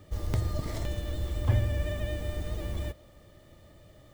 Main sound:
mosquito